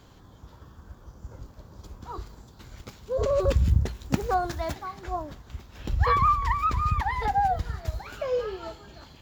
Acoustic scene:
park